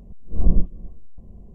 Unknown Alien Breathing Through Machine
Can be used alien/monster breathing in lab or machines. Also useful for futuristic movies/ animations or bio machines.
Thank you for the effort.
oxygen, alien, breathing